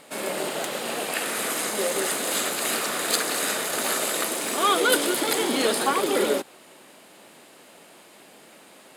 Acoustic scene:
residential area